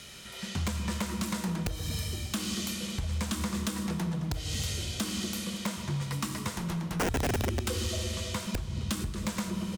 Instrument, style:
drum kit, rock